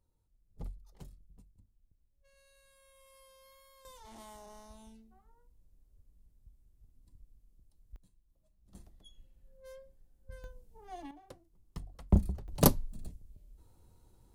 Squeaky Door - 111
Here is another sound of a door creaking and squeaking by opening and closing.
Close, Creaking, Slam